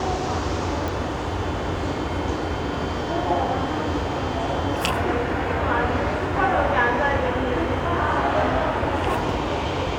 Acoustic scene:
subway station